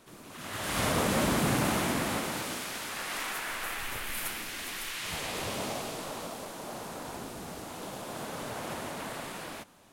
Sea Waves 04
sea, field-recording, waves, beach